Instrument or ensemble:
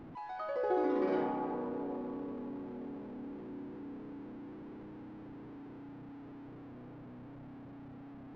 dan tranh